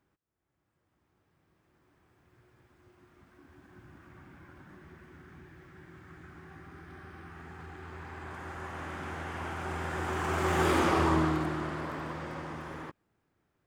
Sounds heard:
car passing by, car, motor vehicle (road), vehicle